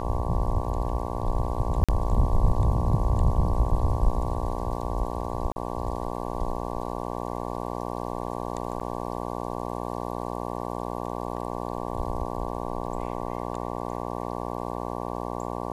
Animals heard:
Mallard, Northern Cardinal